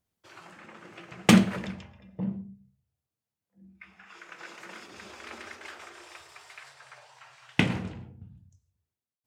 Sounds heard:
sliding door, door, domestic sounds and home sounds